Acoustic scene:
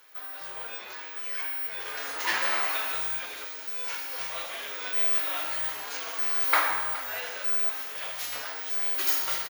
cafe